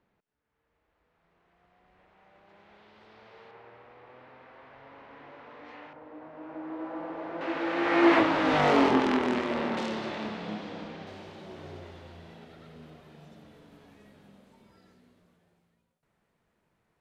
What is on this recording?
zolder mercedes W125 4
Pass by of the Mercedes W125 car on the Belgian Zolder Circuit during the Historic Grand Prix
race, vintage, circuit, mercedes, w125, belgium, historic, engine